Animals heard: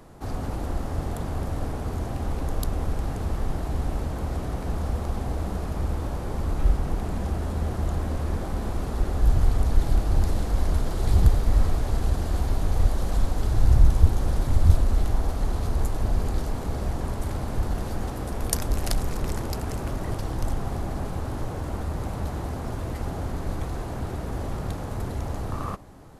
Yellow-bellied Sapsucker